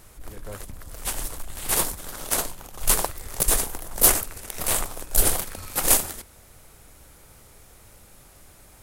foley walking whitegravel side
walking on white gravel, recorded from left side of person
foley, side-on